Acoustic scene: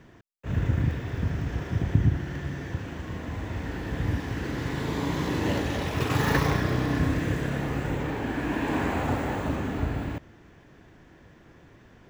residential area